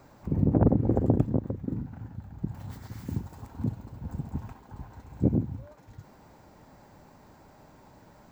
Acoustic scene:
park